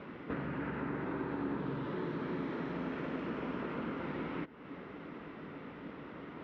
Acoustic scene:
street